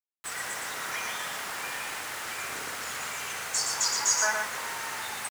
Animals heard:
Rufous-capped Warbler